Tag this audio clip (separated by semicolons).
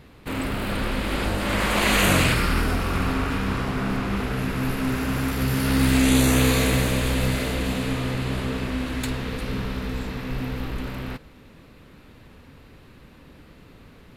ambience; ambient; atmosphere; binaural; city; confinement; ConfinementSoundscape; corona; covid19; empty-spaces; field-recording; noise; paris; people; soundscape; street; traffic